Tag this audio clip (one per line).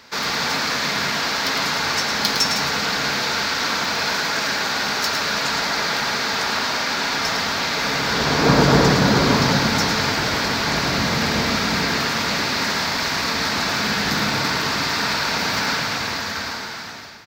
field-recording
thunderstorm
lightning
rain
thunder
weather
rainstorm
wind
nature